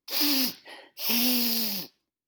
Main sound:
sniff